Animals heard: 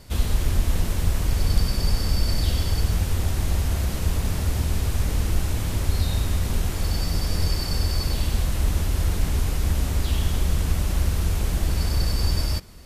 Blue-headed Vireo, Dark-eyed Junco